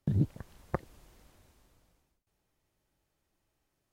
water swallow
swallowing the water
throat, swallow, water